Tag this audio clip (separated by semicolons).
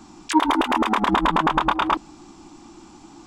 audio; beat; effext; fx; game; jungle; sound; vicces